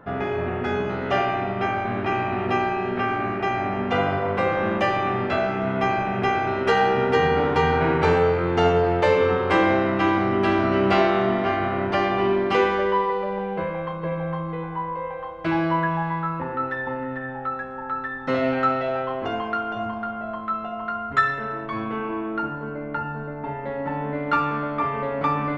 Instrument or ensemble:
solo piano